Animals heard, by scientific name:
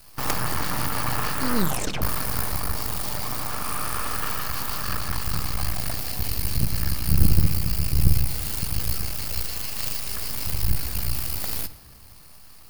Gampsocleis glabra